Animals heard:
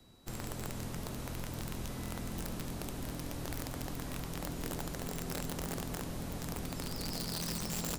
Golden-crowned Kinglet, Yellow-rumped Warbler